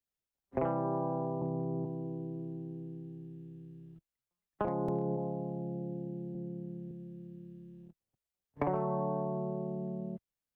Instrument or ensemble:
electric guitar